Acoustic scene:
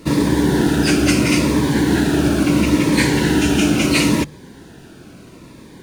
park